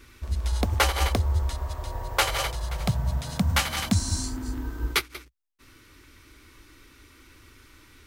DnB Shifter Beat
A beat made in Logic Pro 9 using Apple Loops (DnB loops) and a bunch of effects and other fun stuff, Enjoy!